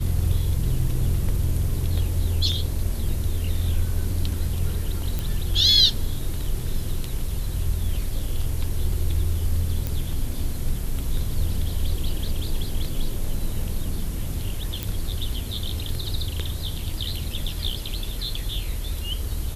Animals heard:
Eurasian Skylark, Hawaii Amakihi